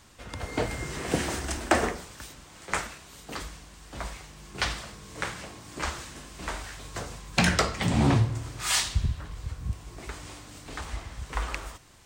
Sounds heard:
door open close, footsteps